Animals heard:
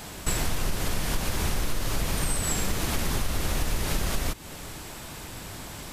Golden-crowned Kinglet